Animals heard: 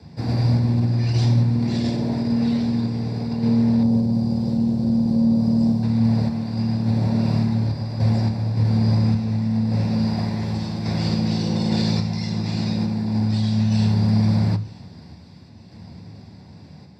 Crimson-fronted Parakeet